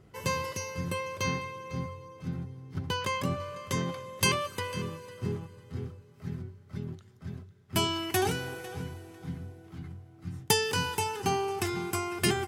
Spanishy Guitar Thing
I own a guitar which is a sort of cross between a classical and an acoustic.
I'm playing a simple Emaj to Fmaj accompaniment and noodling over the top trying to sound vaguely Spanish.
Recorded mono with a Rode NT5 condenser microphone.